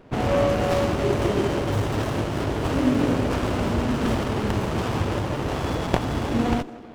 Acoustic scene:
subway station